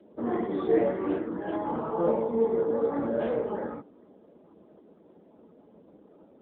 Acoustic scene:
crowded indoor